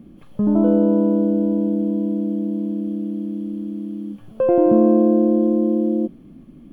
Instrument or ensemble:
electric guitar